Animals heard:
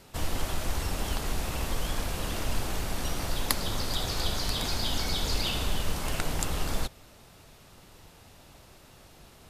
Ovenbird, Rose-breasted Grosbeak